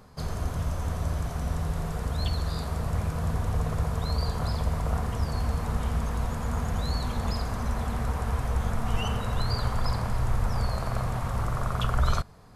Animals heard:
Common Grackle, Eastern Phoebe, unidentified bird